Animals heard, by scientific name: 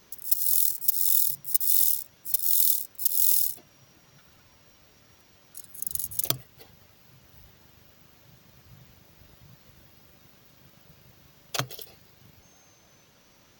Chorthippus mollis